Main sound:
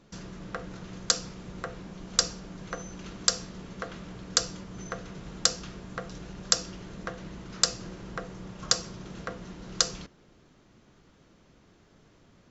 valve